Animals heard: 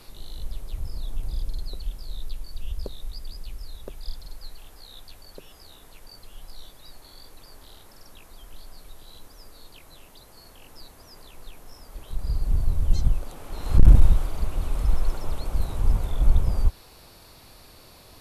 Eurasian Skylark, Hawaii Amakihi